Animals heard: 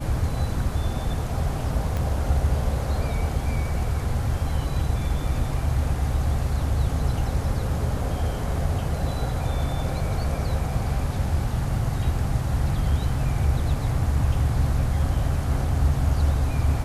Black-capped Chickadee, unidentified bird